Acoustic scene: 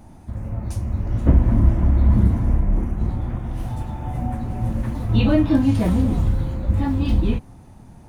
bus